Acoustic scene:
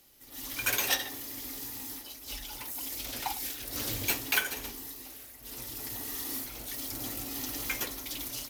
kitchen